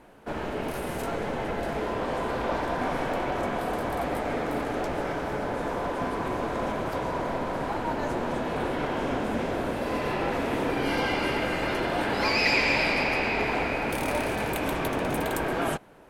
sagrada familia cathedral in the middel
This recording is done with the roalnd R-26 on a trip to barcelona chirstmas 2013.
ambience, atmosphere